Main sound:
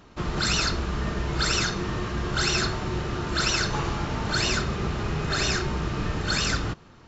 slide rail